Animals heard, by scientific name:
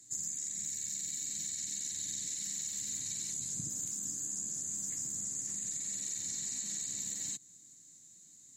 Psaltoda harrisii